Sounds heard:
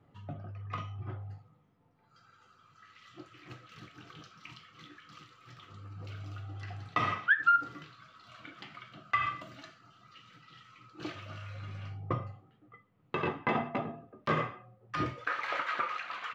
cutlery dishes, phone ringing, running water